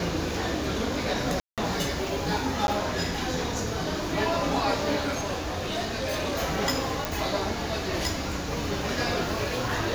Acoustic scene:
crowded indoor